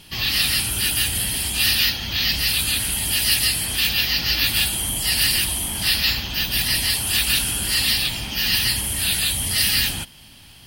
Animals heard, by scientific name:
Pterophylla camellifolia